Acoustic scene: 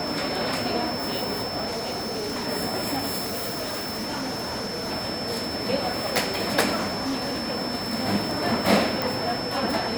crowded indoor